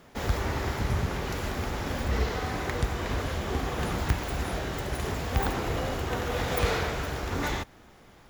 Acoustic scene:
subway station